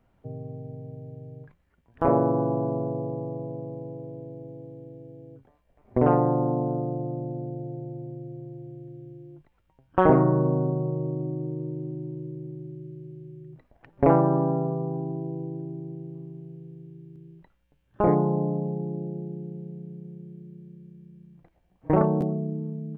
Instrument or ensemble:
electric guitar